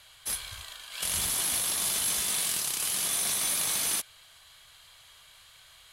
britadeira, ambiência com passaros.